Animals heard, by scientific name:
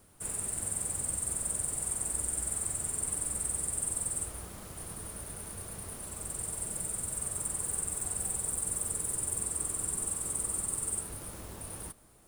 Tettigonia cantans